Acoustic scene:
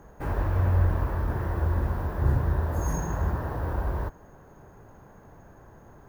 elevator